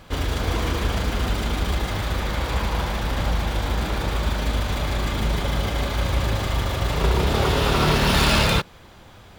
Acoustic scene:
street